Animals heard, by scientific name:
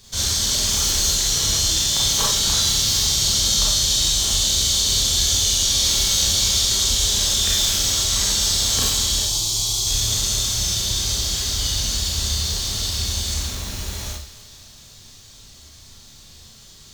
Neotibicen lyricen